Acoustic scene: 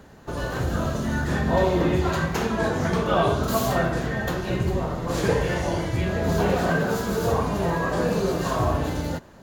crowded indoor